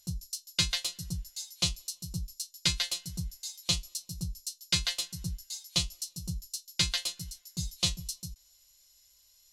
swinging drum loop made with Apple's flanger, matrix reverb and dynamics processors. made with Linplug RMIV in Logic 2003. Used by ADF on 'Hope' from the Tank Album. 2005